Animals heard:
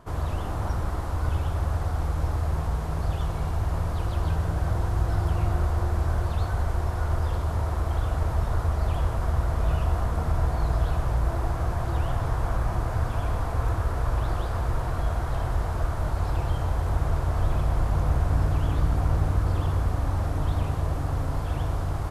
American Crow, Red-eyed Vireo